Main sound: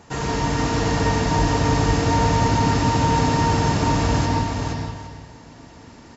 fan